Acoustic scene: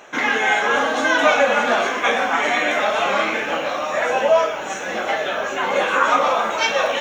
restaurant